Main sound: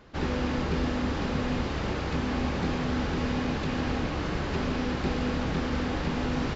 slide rail